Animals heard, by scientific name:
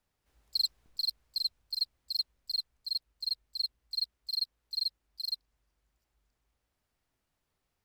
Gryllus bimaculatus